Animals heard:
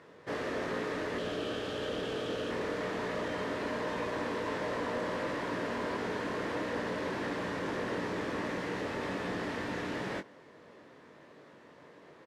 Hermit Thrush